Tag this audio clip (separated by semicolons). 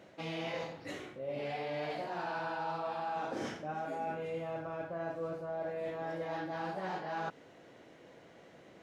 Mekong; Buddha; holy; field-recording; Monk; river; prayer; scripture; meditation; sensaikharam; Buddhism; Asia; chant; UNESCO; religion; Wat; temple; Laos; Sene; Luang; monastery; Lao; Luang-Prabang; Theravada; Prabang; Monks; pray; recite